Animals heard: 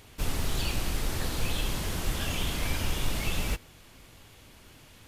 Red-eyed Vireo